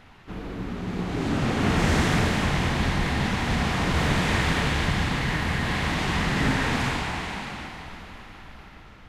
Short sound of a train passing in the station
announcement, crowd, field-recording, France, noise, platform, rail, railway, station, train, train-station